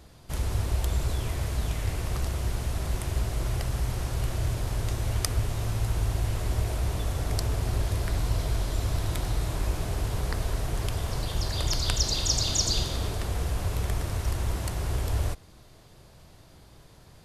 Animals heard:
Ovenbird